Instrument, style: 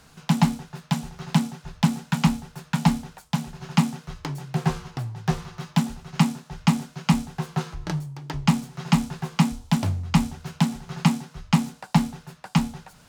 drum kit, neworleans